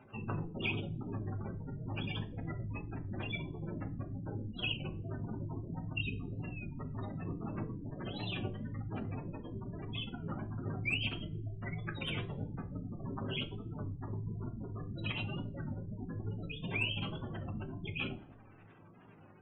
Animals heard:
Black-throated Green Warbler, Blackburnian Warbler, Great Crested Flycatcher, Hermit Thrush, Red-eyed Vireo